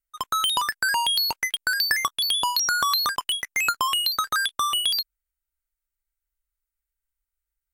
SciFi, Beeping Technology 03
SciFi, Beeping Technology
This sound can for example be used for robots - you name it!
sci-fi, computer, droid, android, beeping, robotics, electronics, robot, data, information, tech, technology, high-tech, beep, robotic